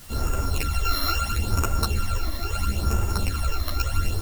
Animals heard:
Blue Jay, Hairy Woodpecker